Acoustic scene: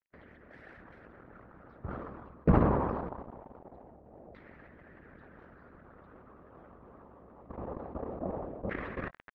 residential area